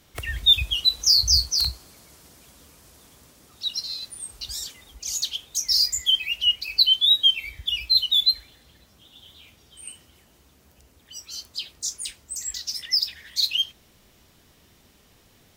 Ornitologia Montserrat 01
Bird songs on the Montserrat hillside in the Cove Salnitre on the 12th of July July 2020 recorded with the mobile recorder
field-recording, nature, birds, birdsong, morning, bird, singing, whistles, spring, forest